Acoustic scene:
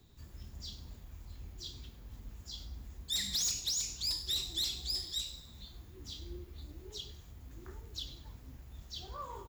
park